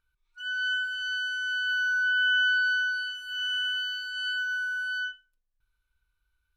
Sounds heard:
wind instrument and woodwind instrument, musical instrument, music